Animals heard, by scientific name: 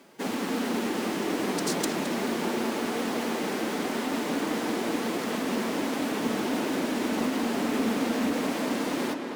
Chorthippus eisentrauti